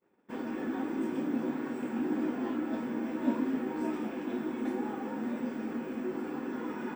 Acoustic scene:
park